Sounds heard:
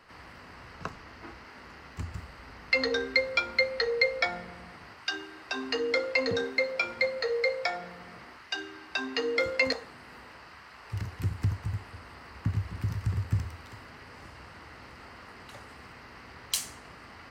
light switch, phone ringing